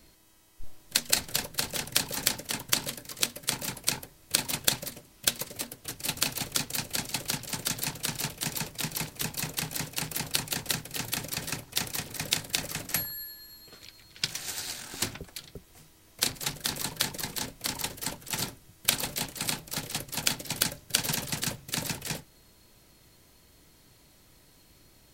manual typewriter with several end returns